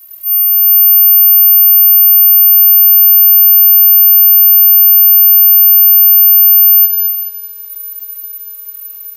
A high pitch ear ringing noise I generated for a project.
high-pitch, Noise